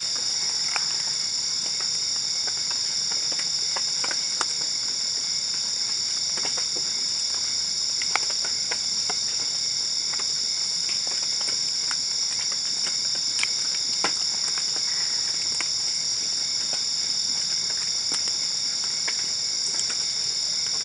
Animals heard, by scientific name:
Boana albopunctata